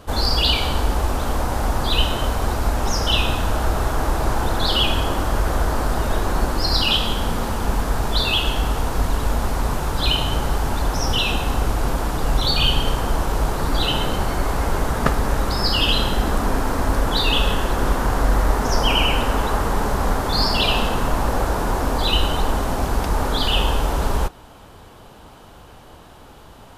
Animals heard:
Red-eyed Vireo